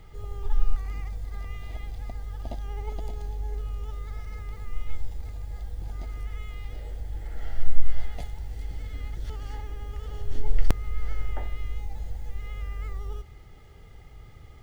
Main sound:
mosquito